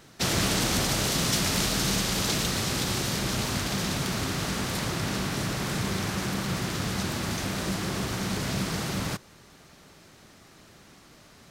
Suburb Ambience 01 (Wind)
Suburb environment, wind, noise of the trees and dry branches. The recording was made wintertime. Microphone: 3DIO, recorder: Tascam DR-680.
leaves, rumble, trees